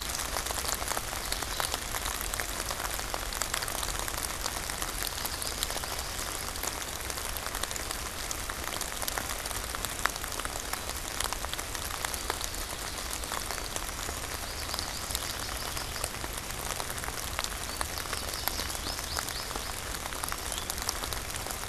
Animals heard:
American Goldfinch